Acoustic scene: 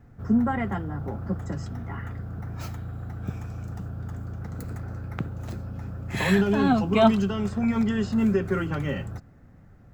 car